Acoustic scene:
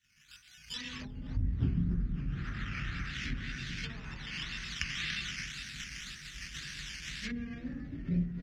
elevator